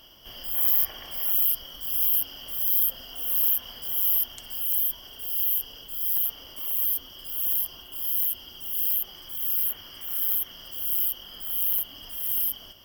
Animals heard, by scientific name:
Uromenus brevicollis